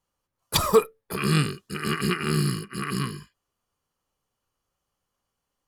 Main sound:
throat clearing